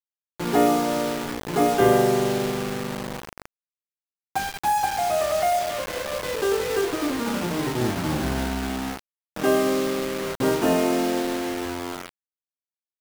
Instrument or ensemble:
solo piano